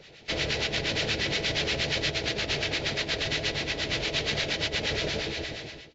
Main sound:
fan